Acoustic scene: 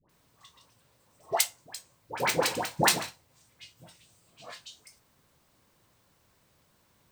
kitchen